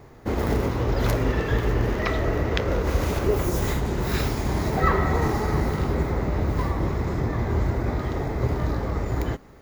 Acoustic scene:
residential area